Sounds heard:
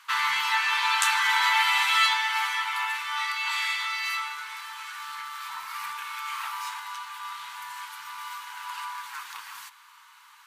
musical instrument, music